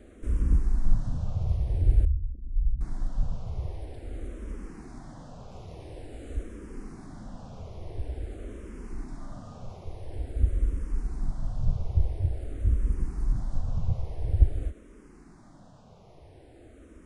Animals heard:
Canada Goose